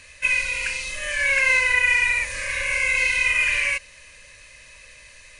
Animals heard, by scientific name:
Leptodactylus podicipinus, Physalaemus albonotatus